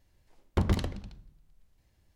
door close hit
hit, movement, door, close